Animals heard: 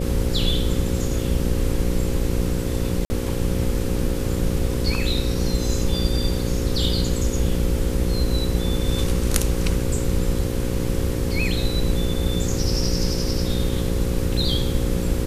Black-capped Chickadee, Black-throated Green Warbler, Blue-headed Vireo